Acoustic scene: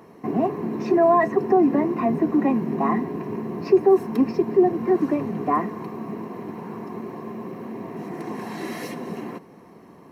car